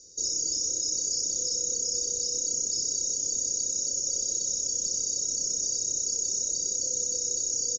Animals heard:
Amazonian Trogon, Gray-fronted Dove, unidentified bird